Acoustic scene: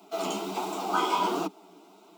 elevator